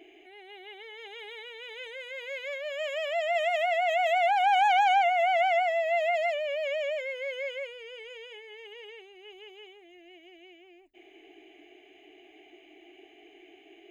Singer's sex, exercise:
female, scales